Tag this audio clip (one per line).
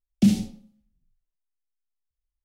kit
fat
realistic
god
drum
snare